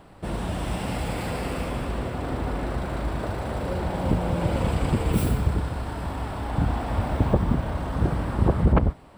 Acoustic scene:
street